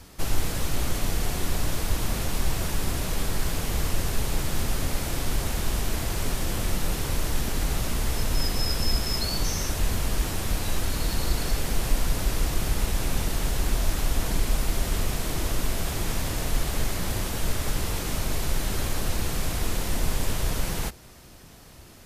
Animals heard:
Black-throated Blue Warbler, Black-throated Green Warbler